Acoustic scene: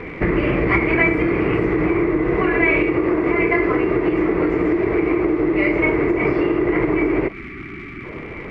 subway